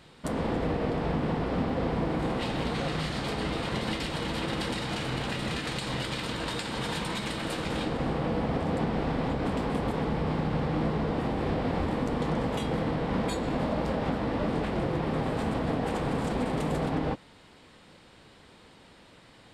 GunRange Mega13
Retracting target at an indoor gun shooting range